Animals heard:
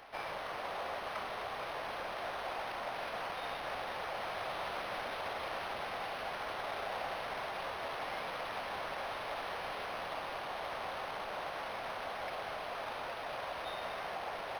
Red-winged Blackbird, Song Sparrow